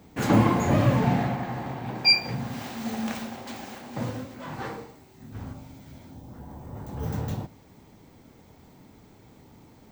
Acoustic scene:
elevator